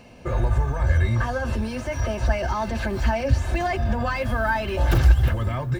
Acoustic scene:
car